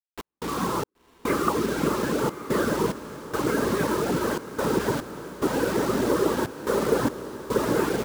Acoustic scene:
park